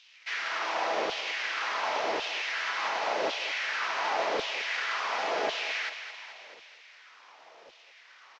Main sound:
fan